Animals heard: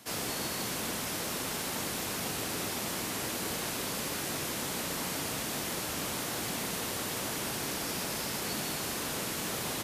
Black-throated Green Warbler